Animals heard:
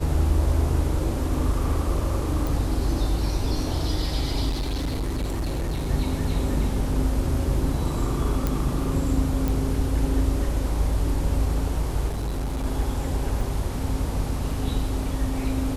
Northern Cardinal, Northern Waterthrush, unidentified bird